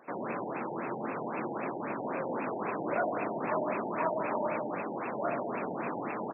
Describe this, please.
Air Spring Montalegre ORTF
Light wind and occasional birds not very close.
Recorded with Sound Devices and Rodes;
BGs, outdoors, nature